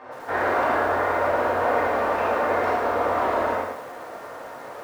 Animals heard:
American Crow, Mallard